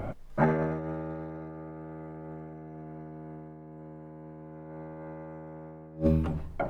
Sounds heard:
bowed string instrument, musical instrument, music